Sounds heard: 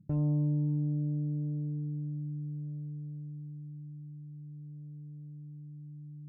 bass guitar, guitar, plucked string instrument, musical instrument, music